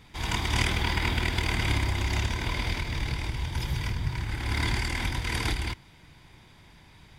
Tractor digging
Gamarjveba is a Georgian village, where I grew up. Literal translation of the village means “To Win”.
I recorded this sound in 2015. Went to fields where we used to have lot’s of apricot trees. In a distance you can hear tractor ploughing.
Gear: H2N
25/04/2015
ambience, dig, field-recording, noise, tractor, village